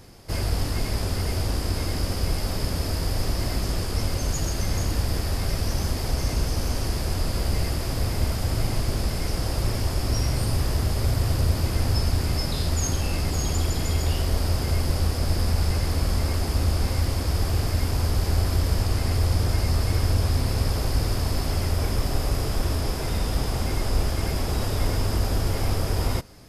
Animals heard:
Downy Woodpecker, Song Sparrow